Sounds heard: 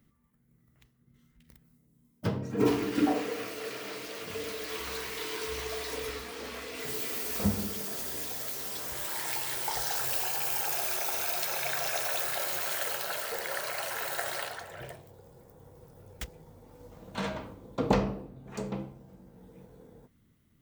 running water, toilet flushing, window open close